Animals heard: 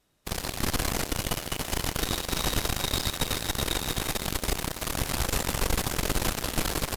Northern Parula, Ovenbird, White-throated Sparrow